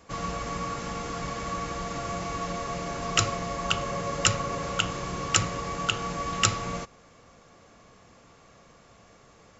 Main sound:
valve